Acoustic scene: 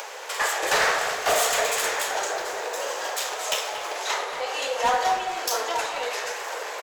crowded indoor